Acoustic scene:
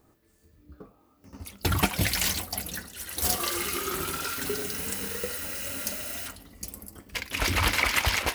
kitchen